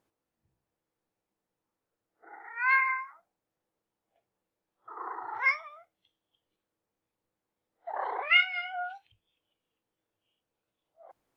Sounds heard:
meow, cat, domestic animals and pets, animal